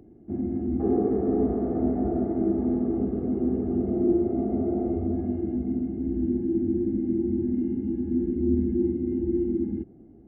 Space ambience: ore mine, deep atmosphere, alien sounds. Hard impact sounds, mechanical screams. Recorded and mastered through audio software, no factory samples. Made as an experiment into sound design, here is the result. Recorded in Ireland.
Made by Michaelsoundfx.
ambience, space